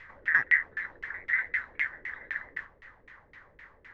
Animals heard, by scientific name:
Boana bischoffi